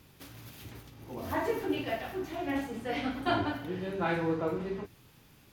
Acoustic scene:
restaurant